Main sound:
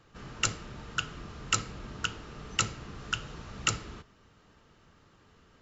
valve